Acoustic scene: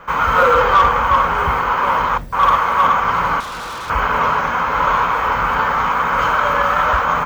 park